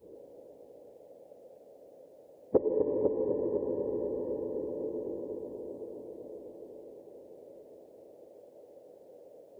High Tension One Beat Sequence
A percussive sound effect created using a Samson USB Studio microphone, an empty cardboard wrapping paper roll, and Mixcraft 5.
Percussion, sound-effect